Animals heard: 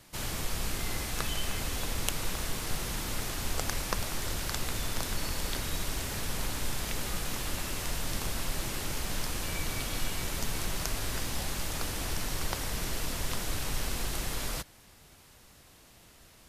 Black-throated Blue Warbler, Hermit Thrush